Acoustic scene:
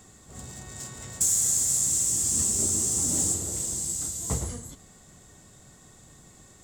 bus